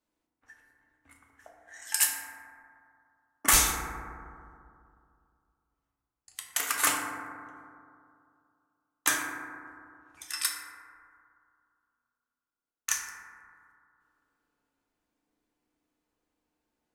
AR15 chambering 2
chambering my rra AR15 .556